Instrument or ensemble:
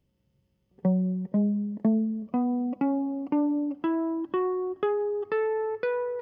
electric guitar